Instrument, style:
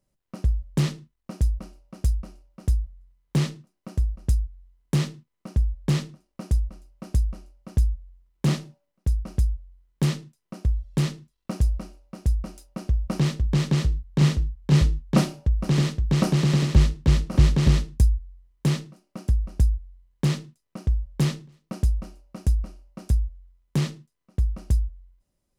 drum kit, hiphop